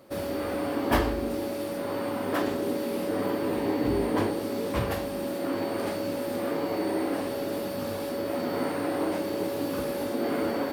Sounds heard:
vacuum cleaner